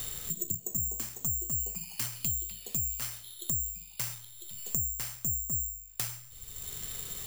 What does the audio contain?
mover 120bpm
Simple Drumbeat with percussion delayed and filtered
Filtering, Simple, Delay, Percussion